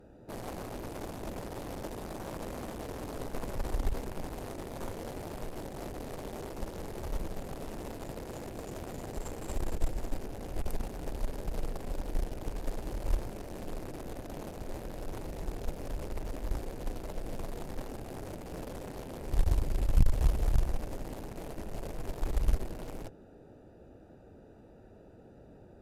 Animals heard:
Golden-crowned Kinglet